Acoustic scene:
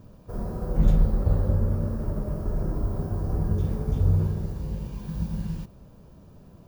elevator